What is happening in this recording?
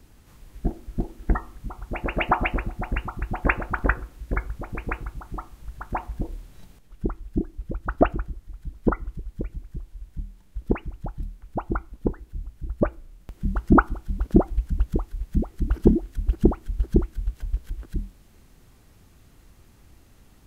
Wobbly Plastic Disk
Wobble sounds made by a DVD.
Recorded with a Zoom H2. Edited with Audacity.
Plaintext:
HTML: